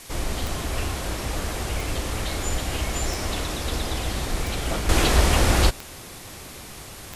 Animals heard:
Common Grackle, Song Sparrow